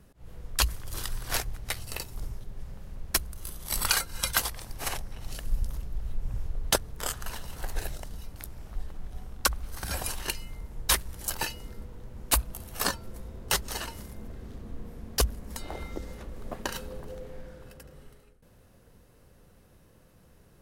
digging with a shovel
Digging a small shovel in the ground. Recorded with a Zoom H1 on a hot day next to the road.
ground, shovel, digging